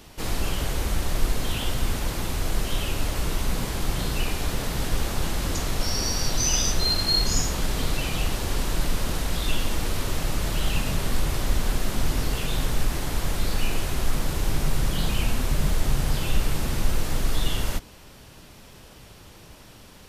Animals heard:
Black-throated Green Warbler, Red-eyed Vireo